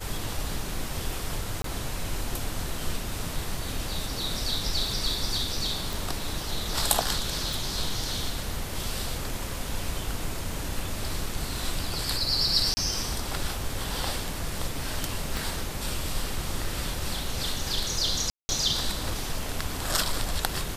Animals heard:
Black-throated Blue Warbler, Ovenbird